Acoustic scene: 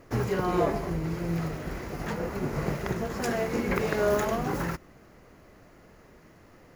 crowded indoor